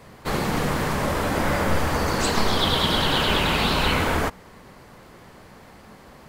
garden03 04 (Surround L)
Recorded with Zoom H2 at 7:30 am. Near street-noice with several birds
morning, birds, garden, 6channel, graz